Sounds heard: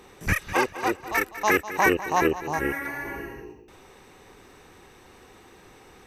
laughter, human voice